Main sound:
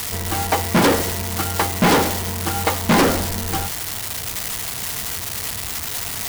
jackhammer